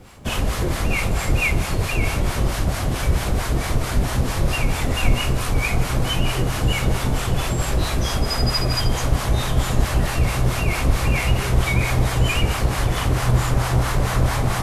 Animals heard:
American Robin, Song Sparrow